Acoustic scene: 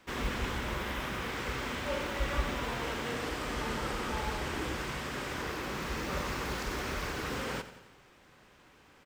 park